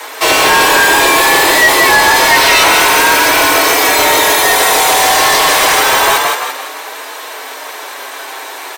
Busy high harmonics drone
A complex drone made in Audiomulch. Two matrix mixers used, each with eight different FX chains attached and randomly assigned, harmonics generators put through live sampling contraptions and much fx abuse followed in a hopefully coherent sound idea of a high pitched harmonics drone with many micro audio elements going on.
audiomulch, drone